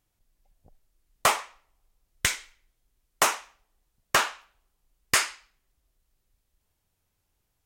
Hand claps
Loud, offbeat claps
hand, hands, clapping, claps, clap